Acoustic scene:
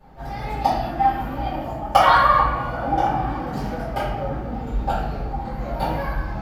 park